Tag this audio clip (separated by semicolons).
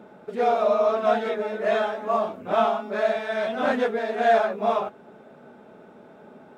indian; amazon; music; brazil; chant; voice; indio; tribal; tribe; field-recording; native-indian; warrior; ritual; brasil; male-voices; caiapo; tribo; rainforest; kayapo